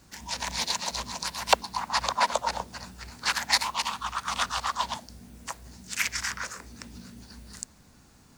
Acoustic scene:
restroom